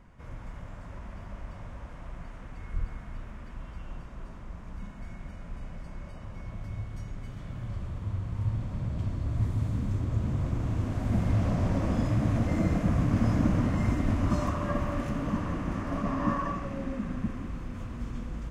train-by1
Street noise of Coolidge Corner with a T train passing by.Recorded using 2 omni's spaced 1 foot apart.
boston, mbta, subway